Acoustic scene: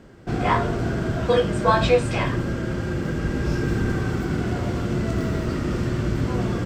subway